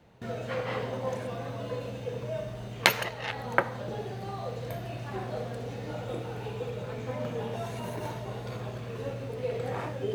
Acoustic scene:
restaurant